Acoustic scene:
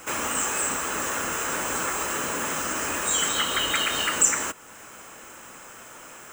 park